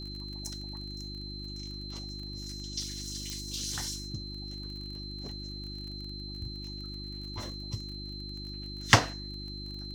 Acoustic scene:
kitchen